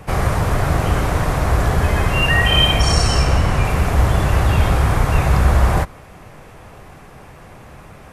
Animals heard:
American Robin, Wood Thrush